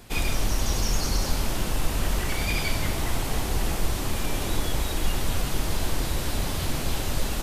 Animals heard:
American Robin, Chestnut-sided Warbler, Hermit Thrush